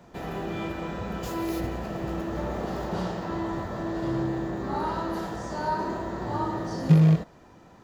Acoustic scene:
cafe